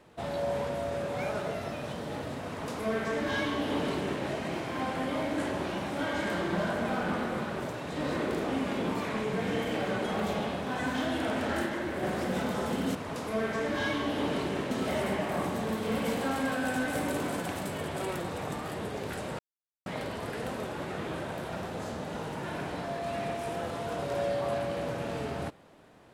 WALLA airport
airport, walla